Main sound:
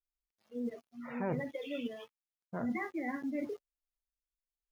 sneeze